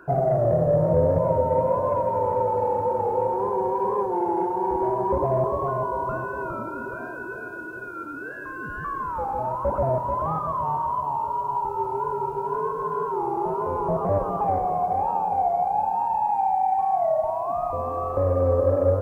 Korg Monotribe processed by a Doepfer A-100.(BBD and A-199 Spring Reverb)
Recorded with a Zoom H-5 and transcoded with ocenaudio.